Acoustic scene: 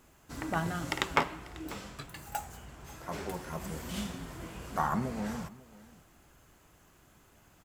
restaurant